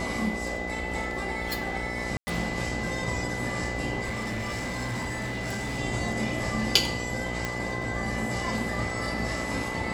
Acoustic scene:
cafe